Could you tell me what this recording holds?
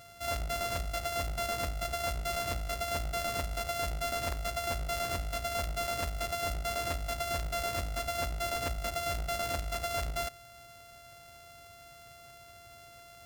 This is my own composition. Made with free samples from the internet, made loops with it, and heavy processing through my mixer and guitaramp, and compressor.
beat, loop, hard, distortion, techno